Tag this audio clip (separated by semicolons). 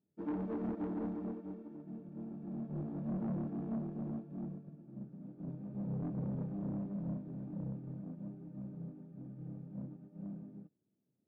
atmosphere; digital; warm; ambient; sound-design; loop; synthesizer; quiet